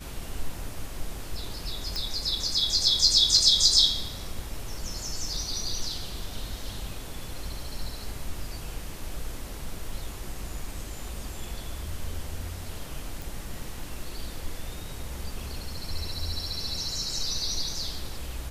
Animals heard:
Blackburnian Warbler, Chestnut-sided Warbler, Eastern Wood pewee, Ovenbird, Pine Warbler, Red-eyed Vireo